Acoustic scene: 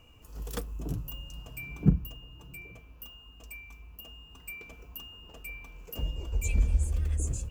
car